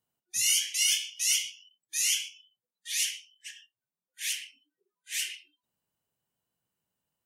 The Colorado Magpie is a cantankerous SOB. They'll steal your food, steal your nest, and they're not shy to tell you about it!